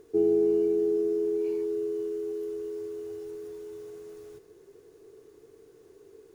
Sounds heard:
acoustic guitar, guitar, plucked string instrument, musical instrument, music